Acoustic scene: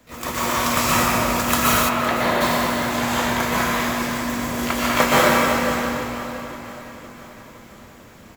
kitchen